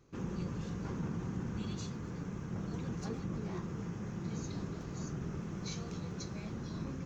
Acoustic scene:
subway